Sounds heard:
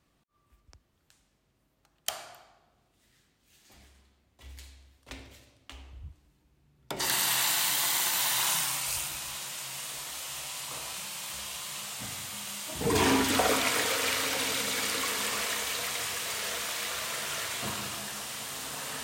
footsteps, light switch, running water, toilet flushing